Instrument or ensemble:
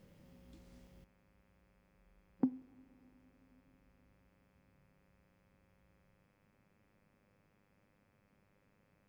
electric guitar